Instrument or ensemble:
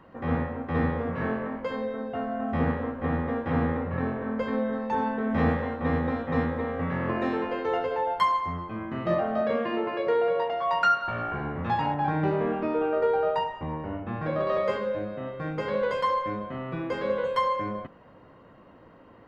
solo piano